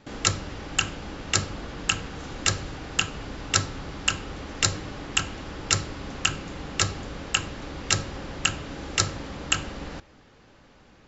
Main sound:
valve